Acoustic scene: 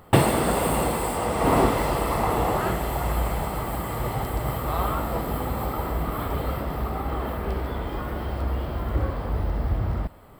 subway station